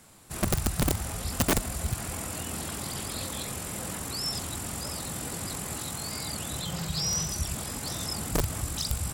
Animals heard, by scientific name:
Tettigettalna josei